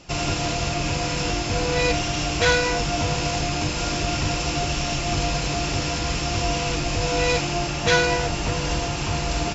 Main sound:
slide rail